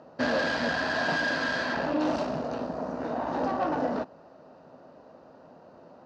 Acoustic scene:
crowded indoor